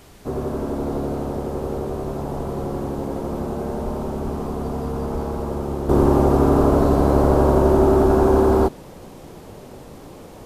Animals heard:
Hermit Thrush, Magnolia Warbler, Yellow-rumped Warbler